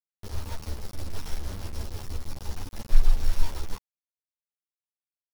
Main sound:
mosquito